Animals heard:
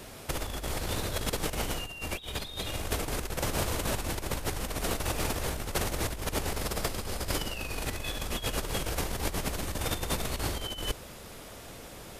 Hermit Thrush, Orange-crowned Warbler